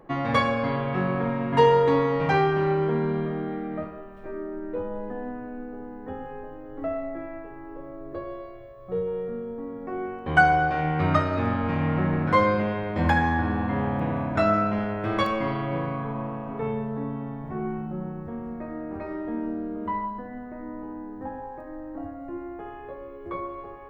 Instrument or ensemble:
solo piano